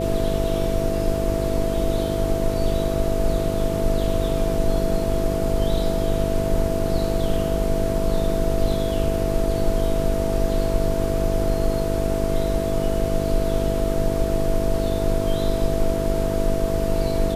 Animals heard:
Black-throated Green Warbler, Red-eyed Vireo